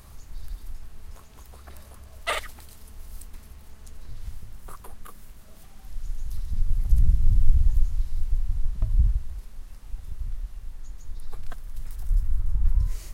Chicken sounds 1
birds, Chicken